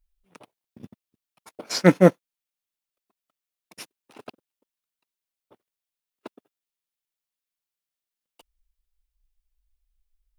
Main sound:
laughter